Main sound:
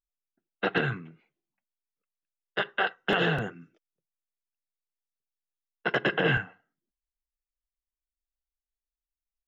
throat clearing